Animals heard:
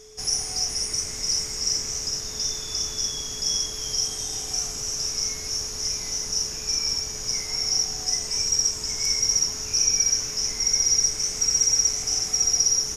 Amazonian Grosbeak, Fasciated Antshrike, Hauxwell's Thrush, Plumbeous Antbird, Thrush-like Wren, unidentified bird